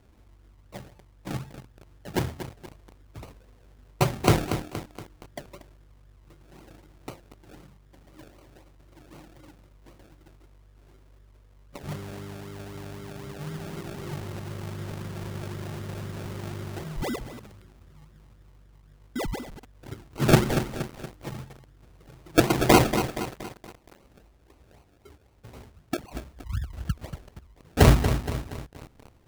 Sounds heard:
cutlery dishes, door open close, microwave